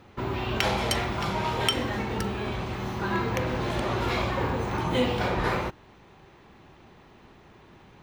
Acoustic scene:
restaurant